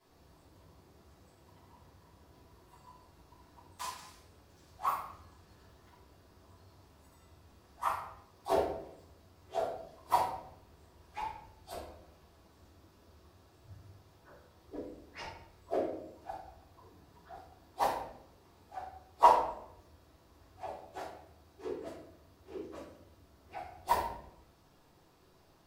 Woosh Fleuret Escrime B
Raw serie of wooshes made in mono, with two different foil, recorder with a Mixpre10T and a MKH8060